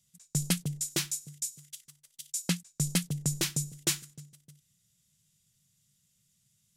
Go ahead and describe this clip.
DM 98 808 top
Vintage drum machine patterns
Loop, Drums, Machine, Retro, Electric, Electronic, IDM, Vintage, Electro, DrumLoop, Beat, House, Trap, Drum